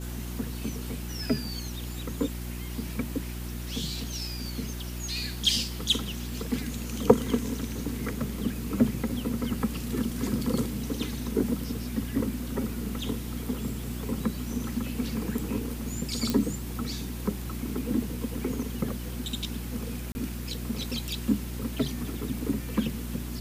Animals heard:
Rufous Chatterer